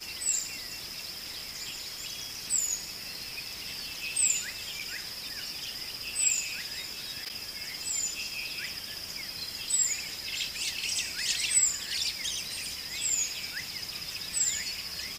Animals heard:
Southern Black-Flycatcher